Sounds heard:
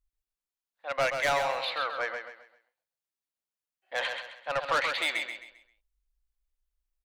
telephone, alarm